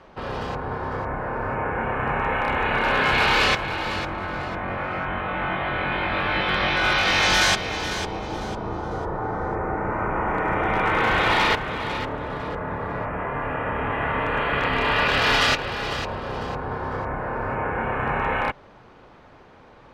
Build Up Tune
A tune that builds up an anxious atmosphere.
anxious, atmos, atmosphere, background-sound, creepy, drama, dramatic, Gothic, haunted, hell, horror, macabre, nightmare, phantom, scary, sinister, spooky, terror, thrill, weird